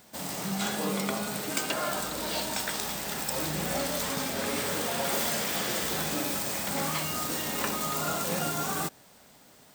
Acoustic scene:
restaurant